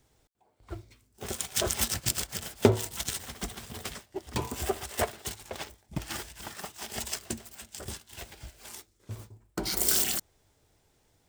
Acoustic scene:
kitchen